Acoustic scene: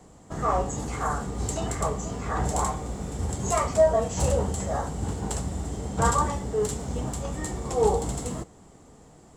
subway